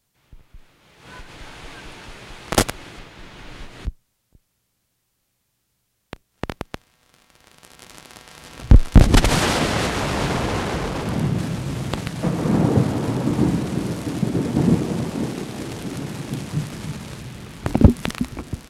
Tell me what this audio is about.
Thunder - bad microphone
Bad microphone connection - pops - buzzes and generally loud noise. This is more a bad microphone connection than a recording of thunder. Its what happens when you are in the right place at the right time, but your equipment refuses to cooperate.
1:19 - Recorded Spring of 1989 - Danbury CT - EV635 to Tascam Portastudio.
buzz, effect, field-recording, noise, soundeffect, thunder, thunderstorm